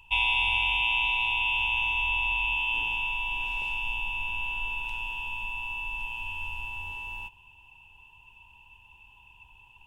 Clang rake double
A metal spring hit with a metal rod, recorded in xy with rode nt-5s on Marantz 661. Hit repeatedly